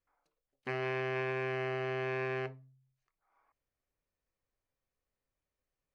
Sax Baritone - C#3
Part of the Good-sounds dataset of monophonic instrumental sounds.
instrument::sax_baritone
note::C#
octave::3
midi note::37
good-sounds-id::5286